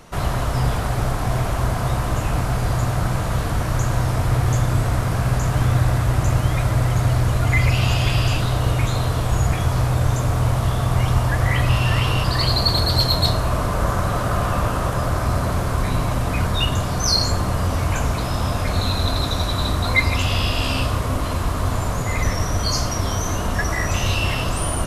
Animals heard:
European Starling, Gray Catbird, Northern Cardinal, Red-winged Blackbird